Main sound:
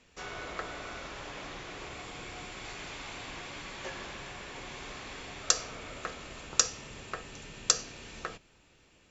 valve